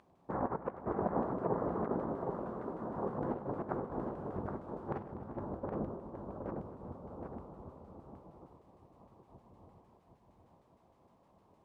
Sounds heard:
thunder, thunderstorm